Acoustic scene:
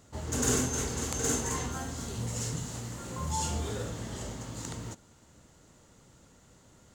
cafe